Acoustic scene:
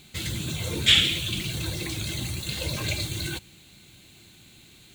park